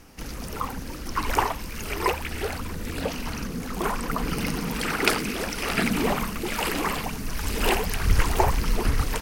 lake boadella waves
Binaural field-recording of the small waves created at the Boadella artifical lake in Catalonia.
okm-II, waves, water, lake, field-recording, soundman, h1, nature, binaural, zoom, boadella, ambiance